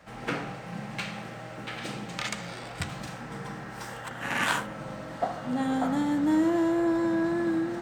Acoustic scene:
cafe